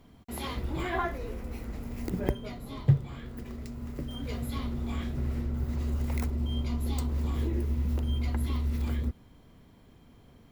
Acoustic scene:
bus